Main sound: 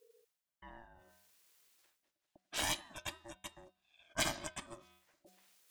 cough